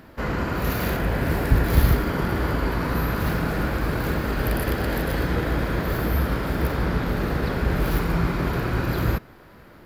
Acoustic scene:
street